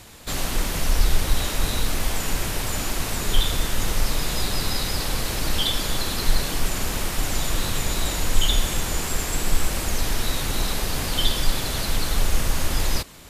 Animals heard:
Golden-crowned Kinglet, Mountain Chickadee, Western Tanager, Yellow-rumped Warbler